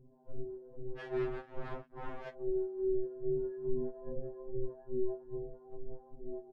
An unidentified space cruiser sweeps down and inspects the runway on planet Dune. The cruiser hovers for a while high above the spice minings then make a last sweep, accelerates and disappears rapidly.
surveillance, Dune, spaceship